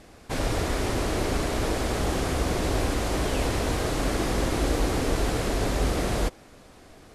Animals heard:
Veery